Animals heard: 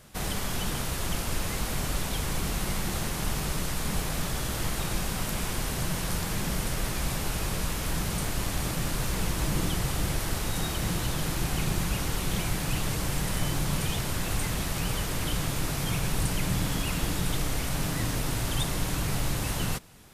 Black-headed Grosbeak